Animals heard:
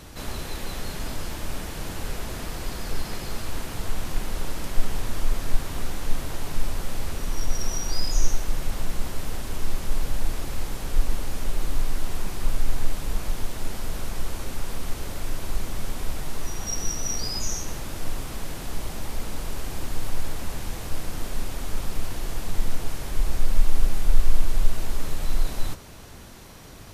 Black-throated Green Warbler, Yellow-rumped Warbler